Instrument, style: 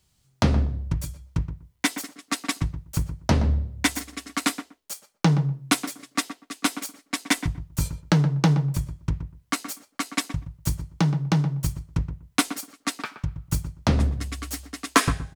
drum kit, jazz